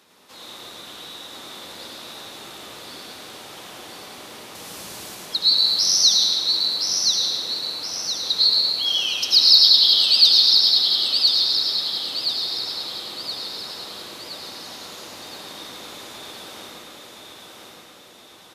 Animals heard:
Fox Sparrow, Mountain Chickadee